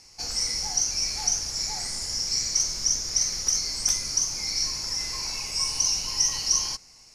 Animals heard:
Black-tailed Trogon, Dusky-throated Antshrike, Hauxwell's Thrush, Paradise Tanager